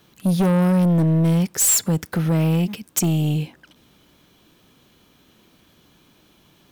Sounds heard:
female speech and woman speaking, speech, human voice